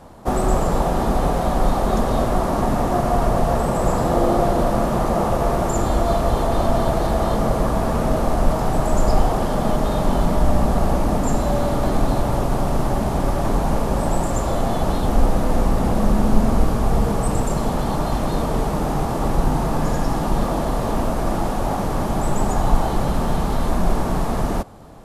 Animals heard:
Black-capped Chickadee